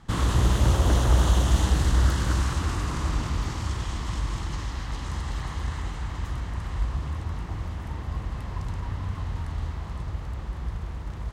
Cars passing the Microphone from side to side on a wet cobblestone street. Raindrops are audible close to microphone, city noise in the background.
Recorded with a ~30cm AB pair of Neumann KM183 Microphones on a Zoom H4.